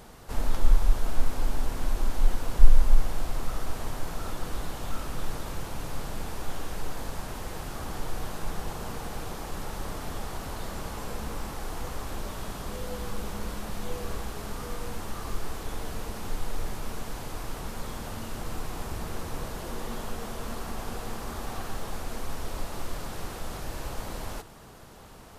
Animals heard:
American Crow, Mourning Dove